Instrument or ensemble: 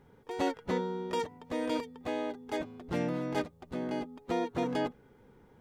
acoustic guitar